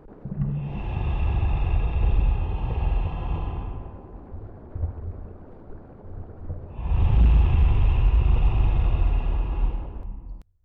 Made with altered sounds of me growling, my microphone being shook and a free royalty sound of a spa.